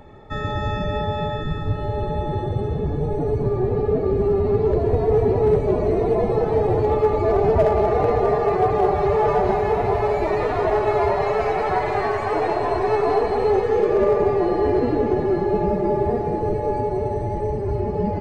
How else are going to warn your characters about their imminent abduction?
alien-sound-effects, Film, Ambiance, Artificial, Alien, Space